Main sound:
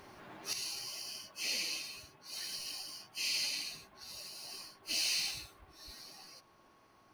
sigh